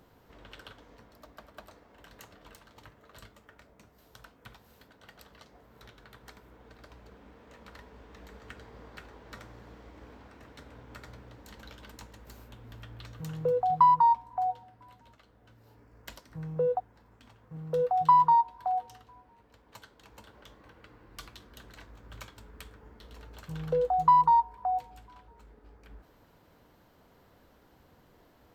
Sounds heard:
keyboard typing, phone ringing